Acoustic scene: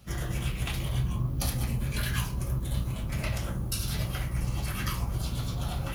restroom